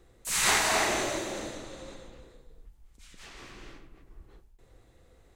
Percussive sounds made with a balloon.
acoustic, rubber, balloon, percussion